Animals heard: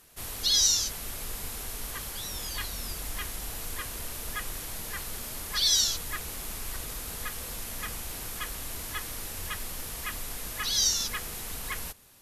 Erckel's Francolin, Hawaii Amakihi